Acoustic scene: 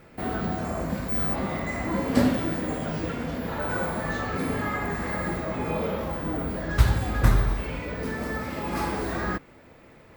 cafe